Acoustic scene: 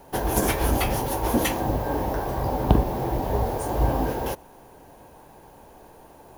kitchen